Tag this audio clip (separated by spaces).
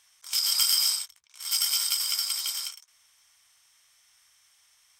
shake marbles bowl glass